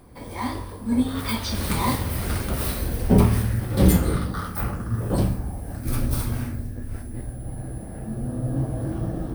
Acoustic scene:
elevator